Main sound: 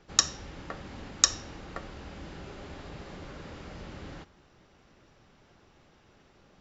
valve